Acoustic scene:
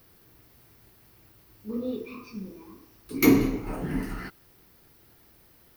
elevator